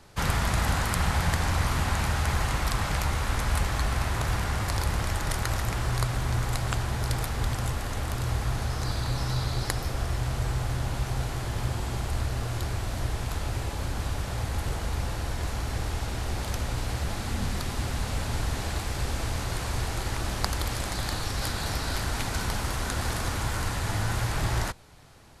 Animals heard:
Common Yellowthroat